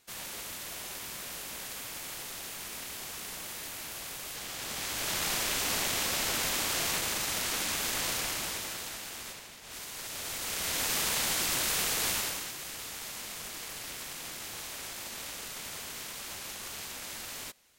HARSH NOISE improv
⚠️⚠️⚠️ Warning: LOUD noise music! (I already turned it down 8dB, but still be aware, it's still loud)
This is an improvisation made with a lot of Ableton Effects.